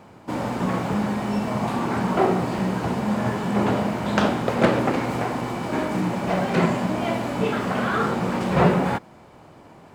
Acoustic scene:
cafe